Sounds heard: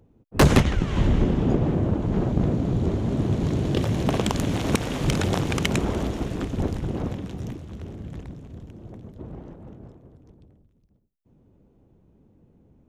boom, explosion